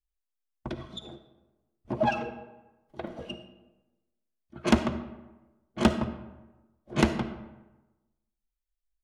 Opening (x5) and Closing (x5) a Metal Chest.
Gear: AKG C411